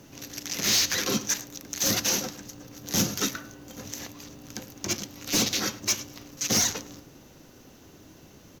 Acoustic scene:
kitchen